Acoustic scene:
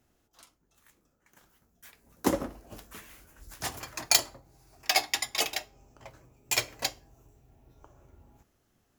kitchen